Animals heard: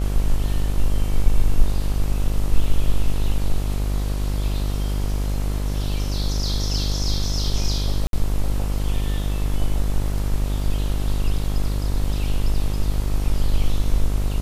Black-throated Blue Warbler, Hermit Thrush, Ovenbird, Red-eyed Vireo